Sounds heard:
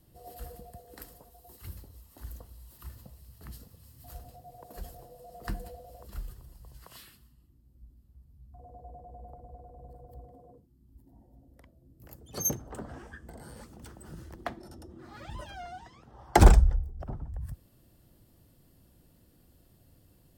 door open close, footsteps, phone ringing